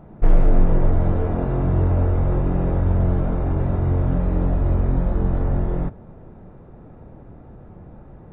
Wrap it up (Break point only)
Single hit cinematic with break climax only
atmospheric, suspense